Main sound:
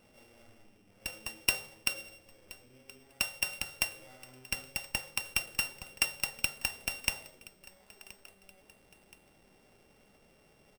bicycle